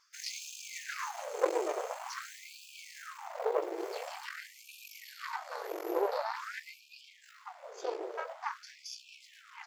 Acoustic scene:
subway